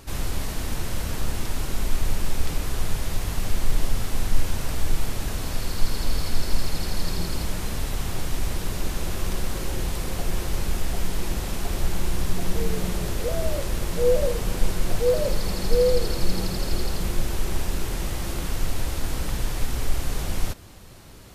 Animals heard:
Dark-eyed Junco, Mourning Dove